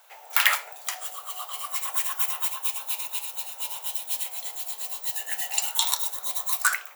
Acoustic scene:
restroom